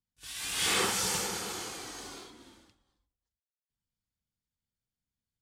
Balloon-Inflate-24
Balloon inflating. Recorded with Zoom H4
balloon, inflate